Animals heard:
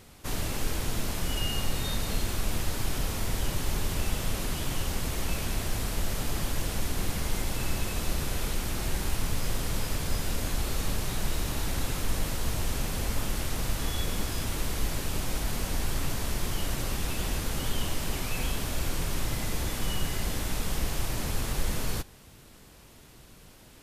American Robin, Hermit Thrush